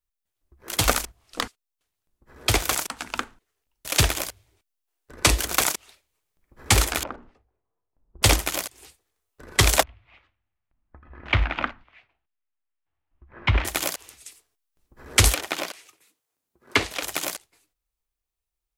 Monster footsteps on wood
A set of Monster footsteps i made for a podcast, when the monster steps down he breaks the wood underneath him. It sounds even better if you over lay this with monsters breathing
If you make anything with this please share :)
wooden, rip, monster, stomping, cracking, wood